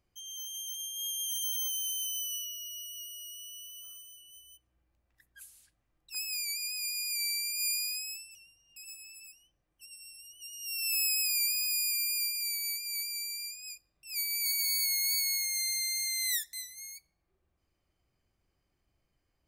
sh Squeaky Balloon Air Out Multiple
The sound of air being released from a balloon, slowly, making the characteristic comical squeaking sound. Several takes. Schoeps CMC641 microphone, Sound Devices 442 mixer, Edirol R4-Pro hard disk recorder.